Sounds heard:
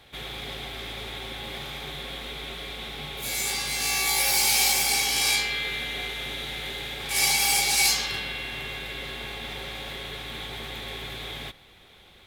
sawing, tools